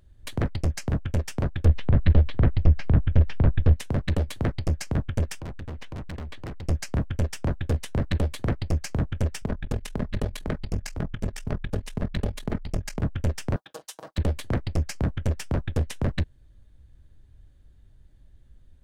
Drum Loop 2 - 119 Bpm
bpm, drum, 119, 2, loop